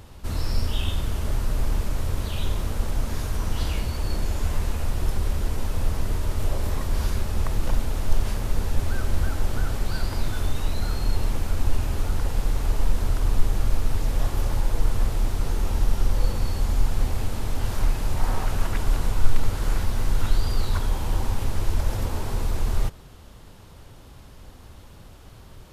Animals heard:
American Crow, Black-throated Green Warbler, Eastern Wood pewee, Red-eyed Vireo